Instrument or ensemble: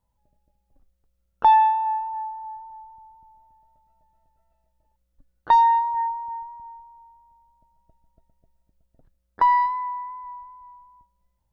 electric guitar